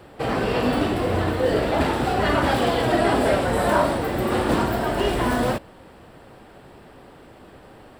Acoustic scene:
crowded indoor